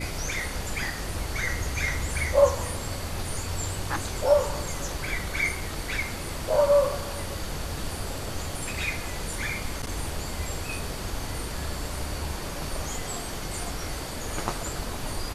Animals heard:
unidentified bird